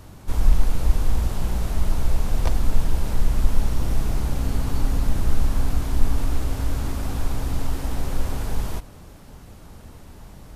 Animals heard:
Black-throated Green Warbler